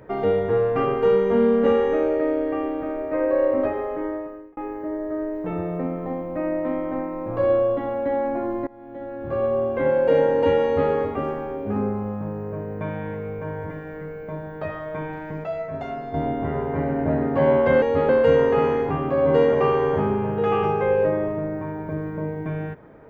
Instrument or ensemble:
solo piano